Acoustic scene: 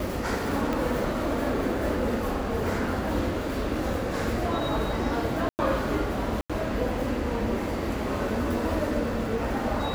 subway station